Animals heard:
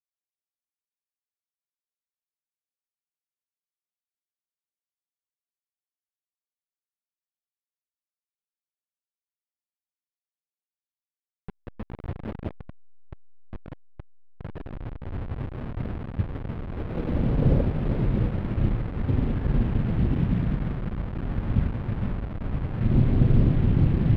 Boat-billed Flycatcher, Long-tailed Manakin